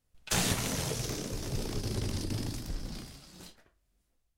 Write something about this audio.
Balloon-Deflate-02
Balloon deflating. Recorded with Zoom H4
balloon, deflate